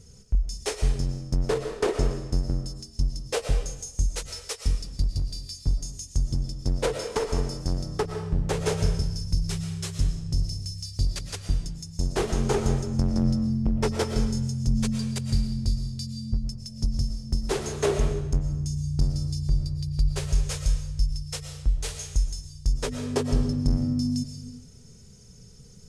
BCO - kirkkopuisto
An ambient, electronic atmosphere with warm chords and shimmering melodies.
ambient, dreamy, drone, electronic, evolving, experimental, pad, soundscape, space, synth